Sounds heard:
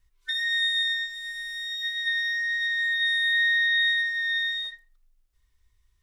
wind instrument and woodwind instrument, musical instrument, music